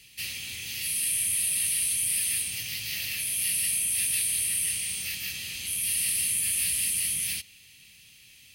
The second recording taken in the evening of August 10th 2013 in Williams, IN at the edge of the Mesic Prarie field.